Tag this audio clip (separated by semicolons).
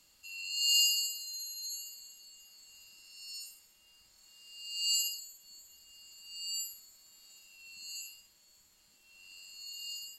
ambiance; cinema; cinematic; controlled-feedback; electric; feedback; high-pitched; lord-of-the-rings; metal; metal-object; metal-ring; mic-system; noise; object-of-power; outer-space; power; ring-of-power; sci-fi; space; static; the-nine-rings; the-one-ring; the-ring